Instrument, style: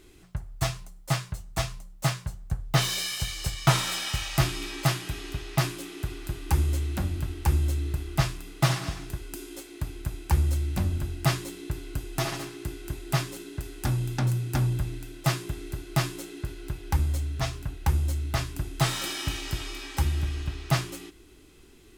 drum kit, latin